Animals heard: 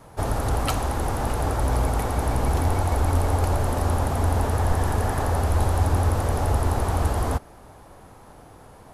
White-breasted Nuthatch